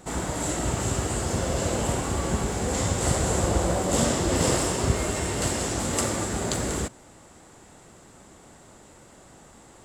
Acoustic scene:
subway station